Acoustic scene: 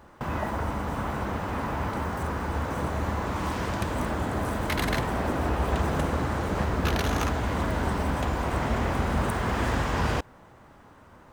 street